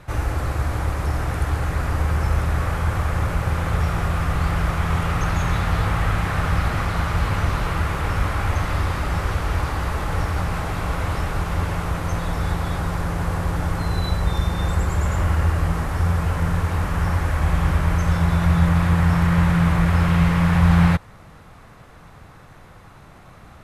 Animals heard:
Black-capped Chickadee, unidentified bird